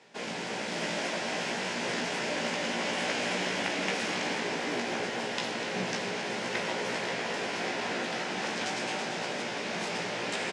city square calm quiet city tone and occasional cars pass child voice distant ambulance Marseille, France MS
calm, city, France, Marseille, quiet, square, tone